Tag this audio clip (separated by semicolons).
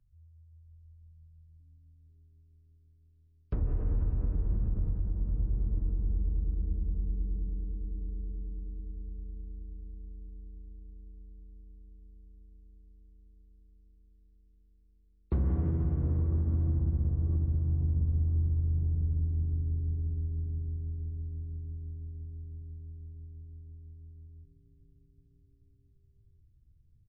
reverb; haunted; spooky; background; dong; creepy